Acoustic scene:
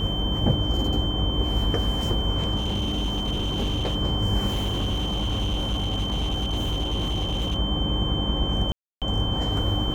bus